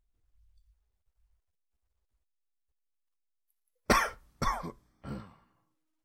A small, multi-part cough, well-suited to denote uncomfortable silence, like a more natural alternative to using crickets to demonstrate a lack of reaction from an audience. Recorded on Blue Snowball for The Super Legit Podcast.